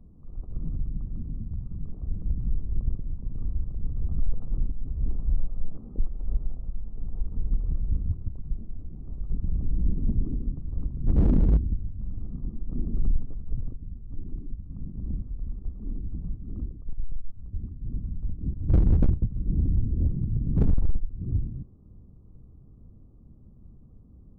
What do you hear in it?
Faked sound with a person with microphone standing close to the crater. It is about a volcano that has frequent mini eruptions, but enough sound to make the decibel meter pass 130 dB. Volcano eruptions like in the photo are characterized by a constant bombardment of lava that is thrown hundreds of meters, simultaneously with low frequency boooms. As lots of gas is pressed out through so called blow-holes, there is a constant background hiss. It's only madmen who are busy in this class of geophysists.
bio-geo, field-recording, nature, outdoors, sounds